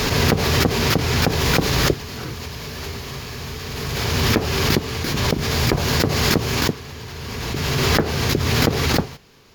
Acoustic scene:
kitchen